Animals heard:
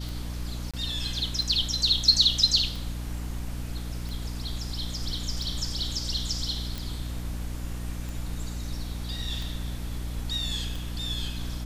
Black-capped Chickadee, Blackburnian Warbler, Blue Jay, Ovenbird